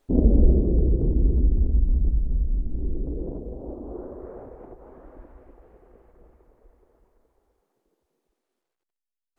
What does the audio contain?
distant explosion
an explosion sound, made using NI massive with additional processing
impact, foley, sub, bass, explosion